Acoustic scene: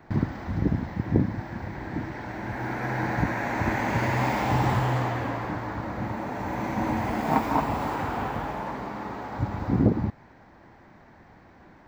street